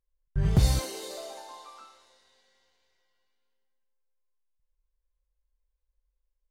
Game win
I made this in fl studio, its a sound for level completion